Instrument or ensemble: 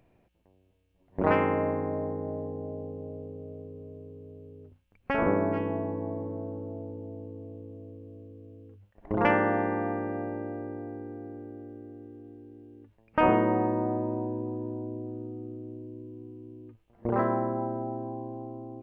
electric guitar